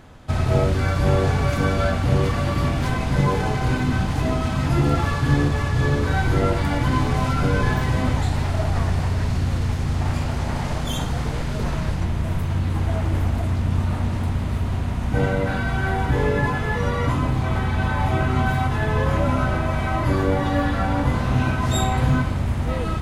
Recording of the carousel at the National Mall in DC. Recorded with a Zoom H4n.